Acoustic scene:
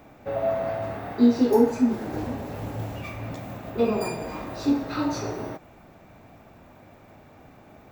elevator